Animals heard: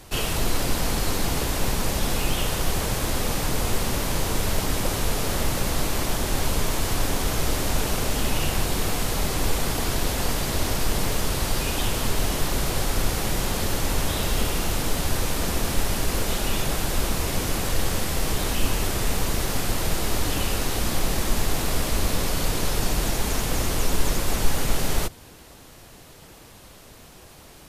Black-and-white Warbler, Red-eyed Vireo